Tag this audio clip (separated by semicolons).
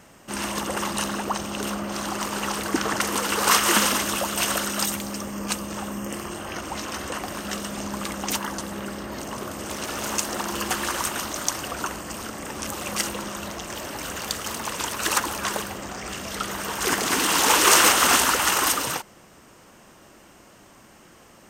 seashore; tunisia; beach